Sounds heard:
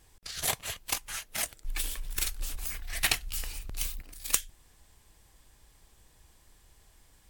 scissors, domestic sounds and home sounds